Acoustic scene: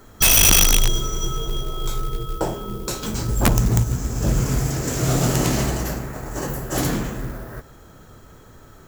elevator